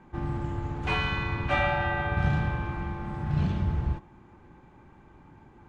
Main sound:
bell